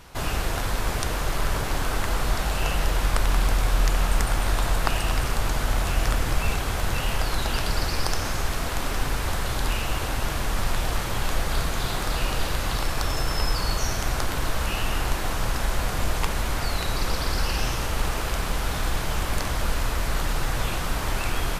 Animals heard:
Black-throated Blue Warbler, Black-throated Green Warbler, Eastern Chipmunk, Ovenbird, Scarlet Tanager